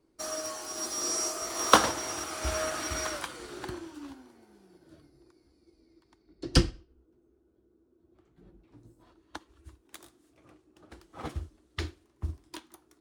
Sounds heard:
door open close, footsteps, vacuum cleaner